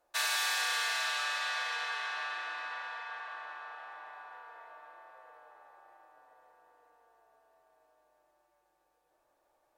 Evolver cymbal 1
metallic, smith, hihat, evolver, closed, dave, dsi